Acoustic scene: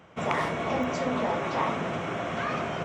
subway